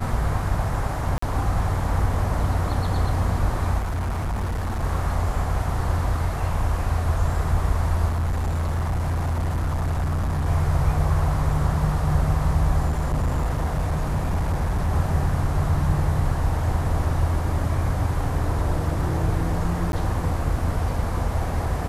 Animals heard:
American Goldfinch